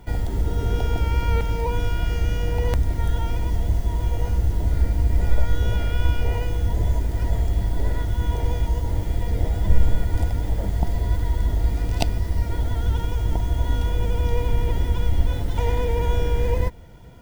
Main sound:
mosquito